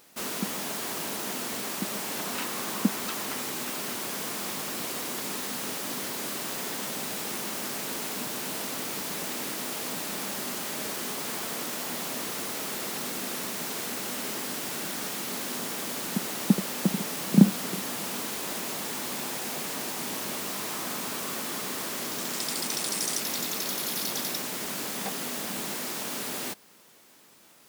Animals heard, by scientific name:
Chorthippus biguttulus